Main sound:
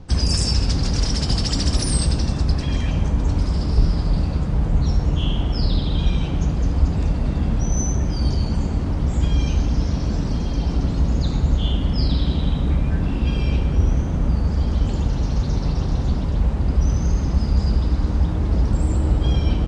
bird chirp